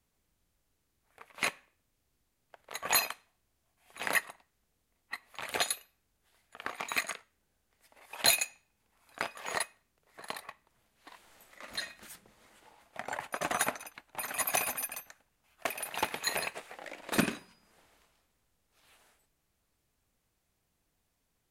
Lightmetal armor
Good sound for armor suit
armor, metal, tools